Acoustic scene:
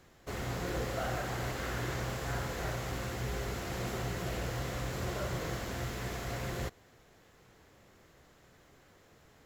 restaurant